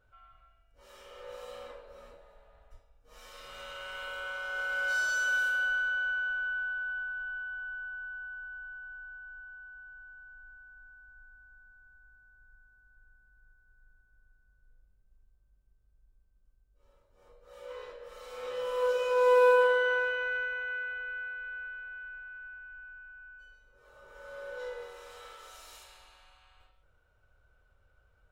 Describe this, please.
Sweep-Cymbal
Sounds of a bowed Crash-Cymbal.